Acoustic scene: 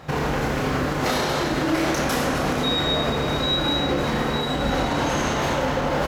subway station